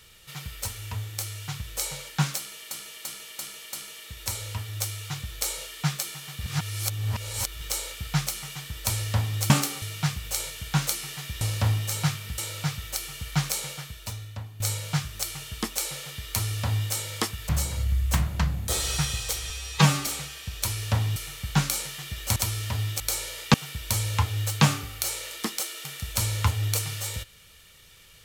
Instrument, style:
drum kit, afrocuban